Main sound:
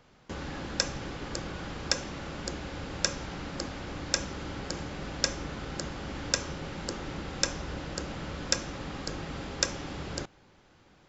valve